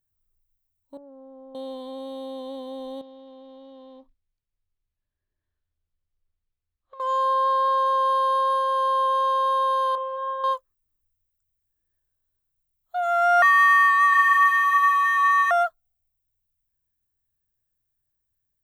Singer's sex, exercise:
female, long tones